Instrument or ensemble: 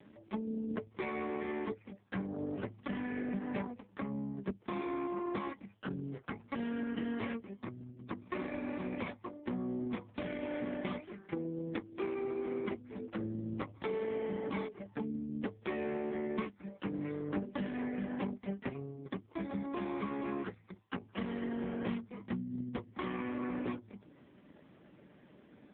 acoustic guitar